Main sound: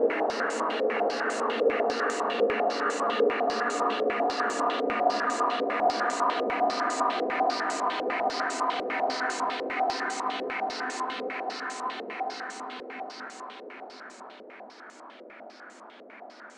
singing